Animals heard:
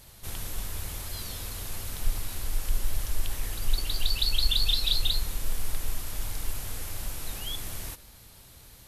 Hawaii Amakihi, House Finch